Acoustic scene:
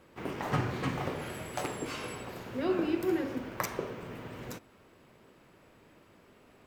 subway station